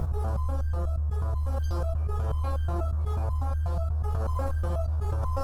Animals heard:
American Robin, Red-winged Blackbird